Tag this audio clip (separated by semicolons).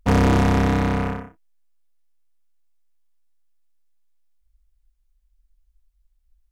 drum; synth; electronic; pack; sample; electronica; sound; kit; modular; samples